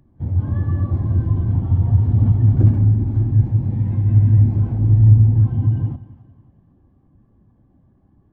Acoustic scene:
bus